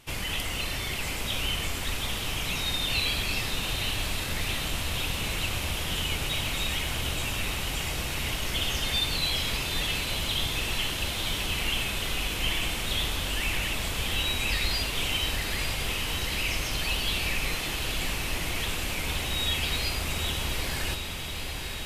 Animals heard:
American Robin, Hermit Thrush, Hermit Warbler